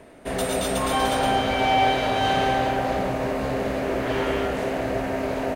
the sounds of a commercial greenhouse. the windows and sunshades are connected to electric motors by chains and the motors are connected to heat and light sensors inside the greenhouse.
two separate sets of movements here, separated by a minute or so of greenhouse ambience.
this really makes me think of a string section tuning up, although possibly a string section from hell.